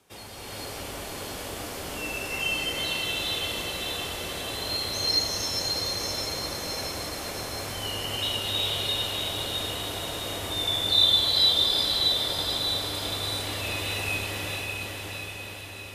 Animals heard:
Black-headed Grosbeak, Hermit Thrush, Hermit Warbler